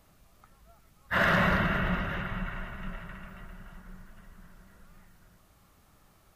Crash Thud
A loud single crash in a quite a large room as if something heavy was droped. Slight echo.
Crash, boom, echo, hit, thud